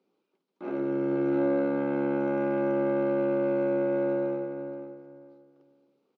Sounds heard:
bowed string instrument, musical instrument, music